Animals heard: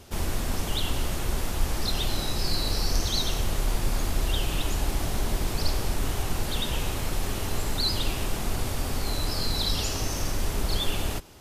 Black-throated Blue Warbler, Red-eyed Vireo